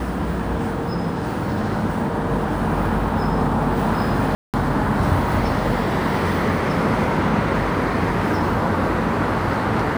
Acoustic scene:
residential area